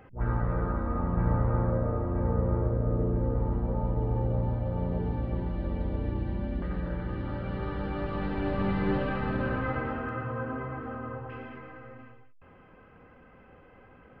Layered pads for your sampler.Ambient, lounge, downbeat, electronica, chillout.Tempo aprox :90 bpm